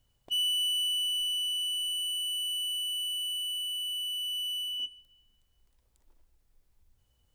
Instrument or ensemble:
accordion